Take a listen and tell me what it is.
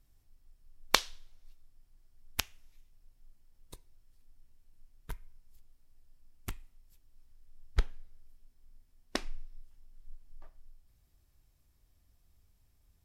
Various sounds of gentle skin on skin interactions such as grabbing, slight slapping, patting, rubbing, etc.
arm, smack, rub, pat, hand, skin, grab, slap